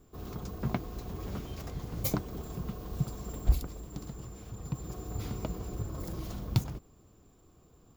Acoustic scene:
bus